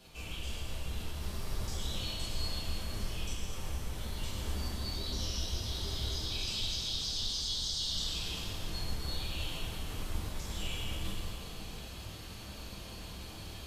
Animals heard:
Black-throated Green Warbler, Ovenbird, Red-eyed Vireo